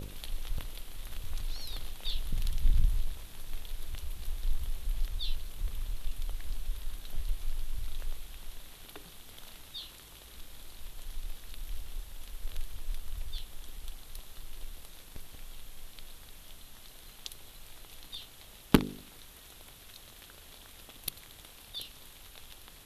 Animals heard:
Hawaii Amakihi